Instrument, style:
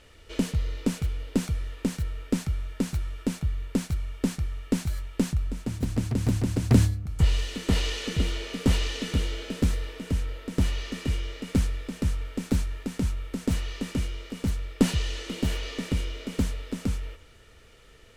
drum kit, rock